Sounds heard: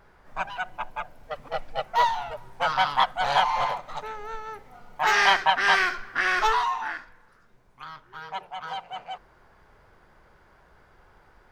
fowl, livestock and farm animals and working animals, animal